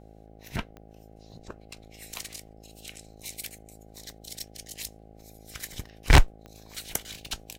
small paper notes
me tossing around and running my fingers through a stack of sticky notes. recorded at my desk.